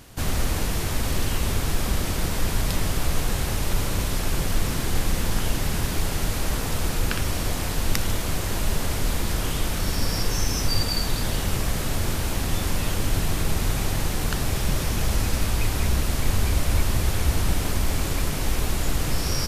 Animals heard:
American Robin, Black-throated Green Warbler